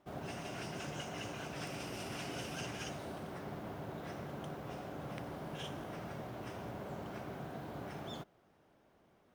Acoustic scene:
park